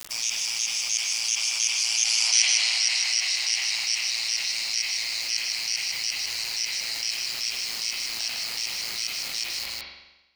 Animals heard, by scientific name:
Cicada orni